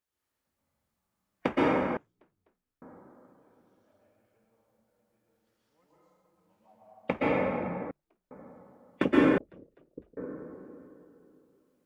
Splitting Logs
A stereo field-recording of two men splitting dry hardwood logs. One places the logs on the plinth while the other splits them.. Rode NT-4 > FEL battery pre-amp > Zoom H2 line in.